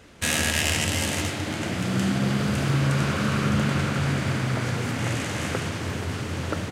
Passing car and bike. Recorded in Seville during the filming of the documentary 'El caracol y el laberinto' (The Snail and the labyrinth), directed by Wilson Osorio for Minimal Films. Shure WL183 capsules, Fel preamp, Olympus LS10 recorder.
ambiance, city, field-recording, traffic